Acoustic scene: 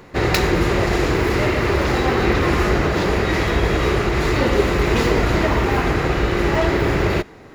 subway station